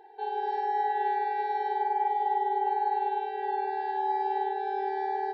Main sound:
siren